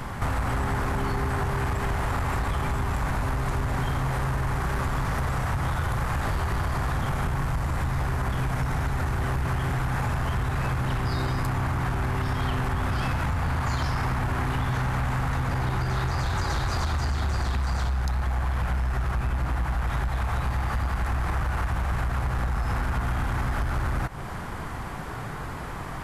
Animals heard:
Ovenbird, unidentified bird